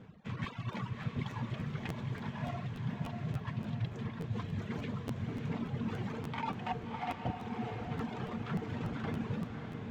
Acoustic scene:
kitchen